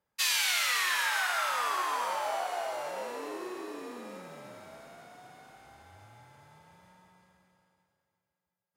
Noise Down 1
effect, fx, noise